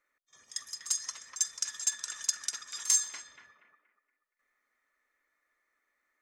spoon on cup transformation - excited
Transformation 3 of the sound of a spoon stirring in a cup
alert, cup, excited, spoon